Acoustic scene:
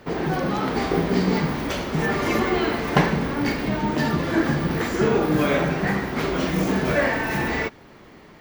cafe